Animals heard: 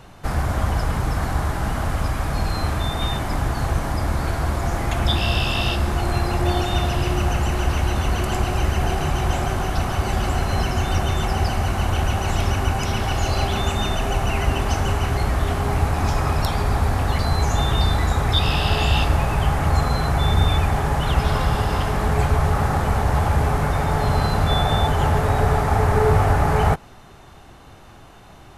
American Robin, Black-capped Chickadee, Gray Catbird, Northern Flicker, Red-winged Blackbird